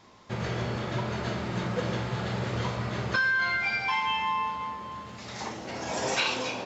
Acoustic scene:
elevator